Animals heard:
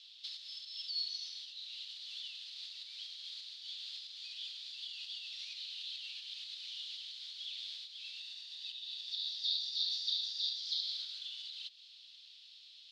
American Crow, Black-throated Green Warbler, Ovenbird, Red-eyed Vireo, Scarlet Tanager